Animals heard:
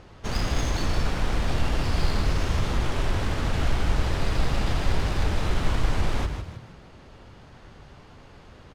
Black-throated Blue Warbler, Brown Creeper, Dark-eyed Junco